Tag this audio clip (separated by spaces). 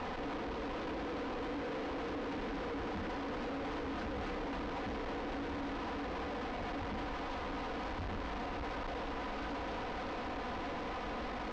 Ride Thailand Train Wheels